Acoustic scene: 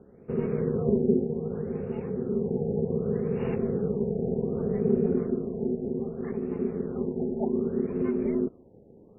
car